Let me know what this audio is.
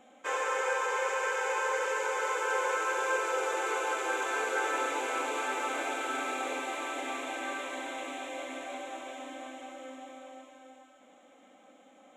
An ethereal sound made by processing a acoustic & synthetic sounds.